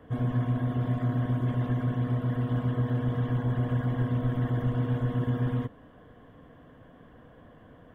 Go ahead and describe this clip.
Running microwave oven
Running a microwave oven.
drone, microwave, run